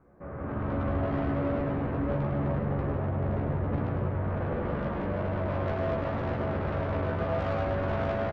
lawn care
A landscape crew manicuring the 2-foot-wide strip of grass in front of my apartment building. Once they are done, they pack up.
field-recording, noise, ambient, city, grass, mower, lawn, cityscape